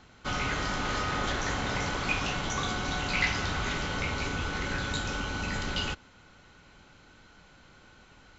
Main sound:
pump